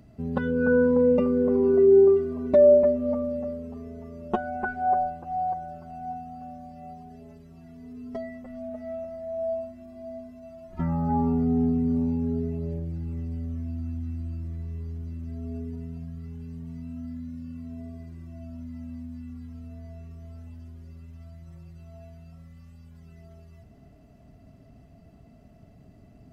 Darck Water
This is improvisation guitar song, whith using delay and Guitar Rig effect "Water" slow and atmosphere music